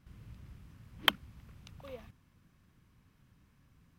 golf hitting ball
hard strike with golfclub on ball, sunny day on the green, at about 2 meter distance
ball, club, hitting, golf